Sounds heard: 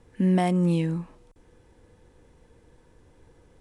female speech and woman speaking, speech, human voice